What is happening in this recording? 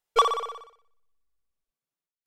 This sound is part of a pack of analog synthesizer one-note-shots.
It was made with the analog synthesizer MicroBrute from Arturia and was recorded and edited with Sony Sound Forge Pro. The sound is based on a triangle wave, bandpass-filtered and (as can be seen and heard) pitch modulated with an pulse wave LFO.
I've left the sound dry, so you can apply effects on your own taste.
This sound is in note F.